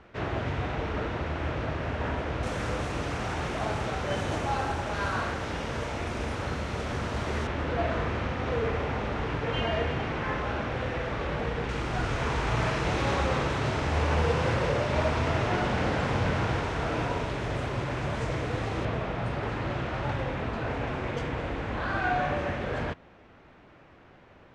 Ambience recorded on a street in Rome Italy
ambient, atmosphere, field-recording, italy, space, street